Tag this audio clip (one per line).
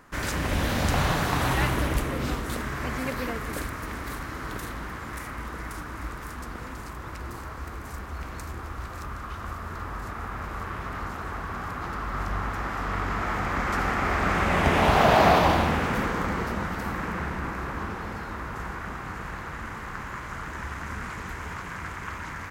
ambiance
ambience
autumn
binaural
city
field-recording
moscow
suburban
traffic